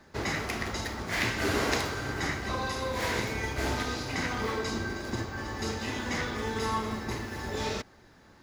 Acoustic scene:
cafe